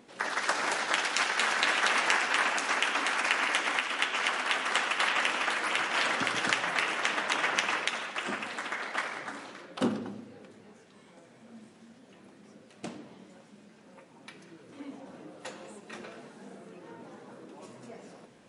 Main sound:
clapping